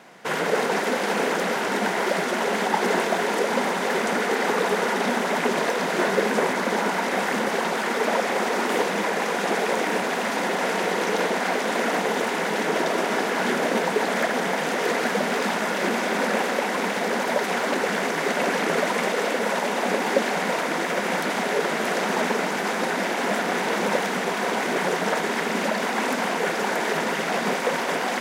noise of a small stream. Recorded with Primo EM172 capsules inside widscreens, FEL Microphone Amplifier BMA2, PCM-M10 recorder. Near El Hoyo (Ciudad Real, Spain)
field-recording, Spain